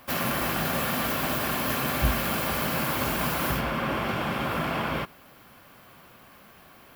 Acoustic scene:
kitchen